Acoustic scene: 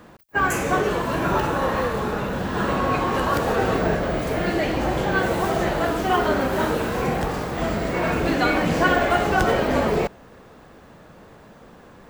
crowded indoor